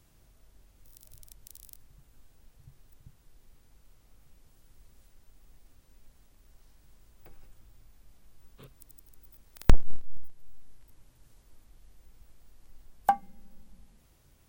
TV Sounds [RAW]
Messing around with my TV. YOu can hear it interfering with the mic part way through.
Used M-Audio Microtrack 2.